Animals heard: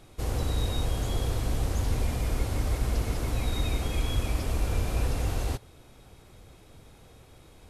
Black-capped Chickadee